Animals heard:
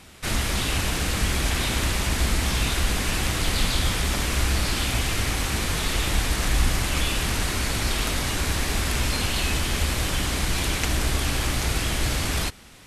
Red-eyed Vireo